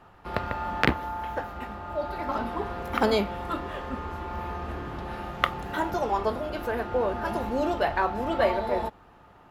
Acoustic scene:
restaurant